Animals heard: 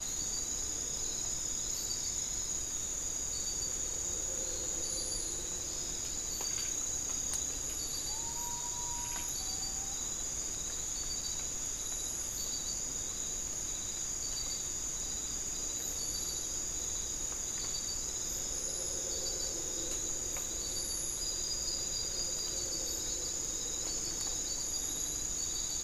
Common Potoo